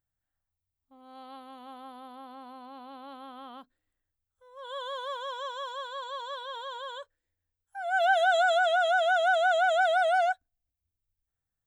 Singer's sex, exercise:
female, long tones